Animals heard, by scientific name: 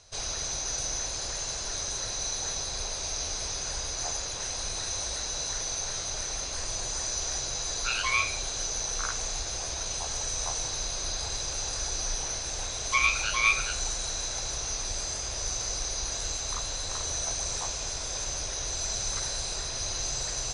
Boana albomarginata, Phyllomedusa distincta